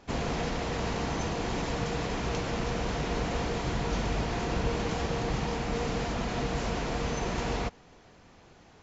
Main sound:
fan